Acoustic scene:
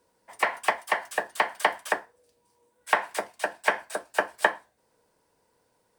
kitchen